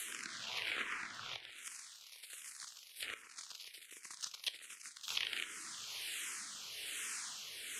Fist clenching 1
block, clench, clenching, creaking, fist, hit, kick, leather, melee, punch